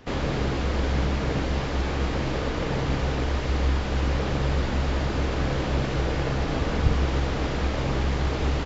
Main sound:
fan